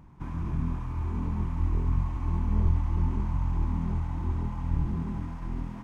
Undead Pulse
This one is the same as Dead Pulse, only that I added a scream-like ambient noise beneath it to add a bit of tension to the piece.
Atmosphere, Evil, Freaky, Halloween, Horror, Music, Scary, Soundtrack, Terror